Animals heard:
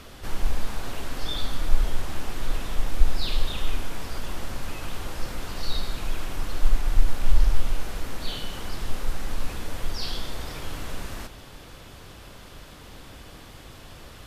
Blue-headed Vireo, Red-eyed Vireo